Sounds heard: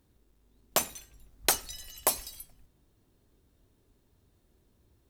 glass